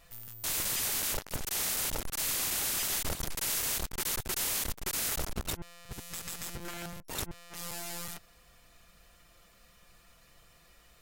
created by importing raw data into sony sound forge and then re-exporting as an audio file.